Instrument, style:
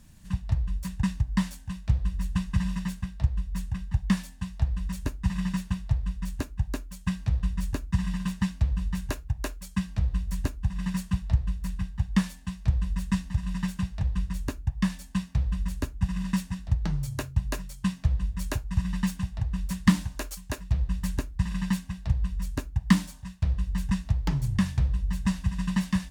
drum kit, latin